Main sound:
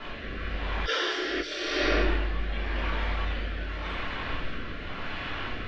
sniff